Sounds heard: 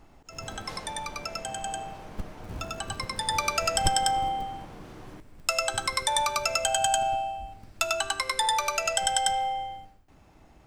ringtone, telephone, alarm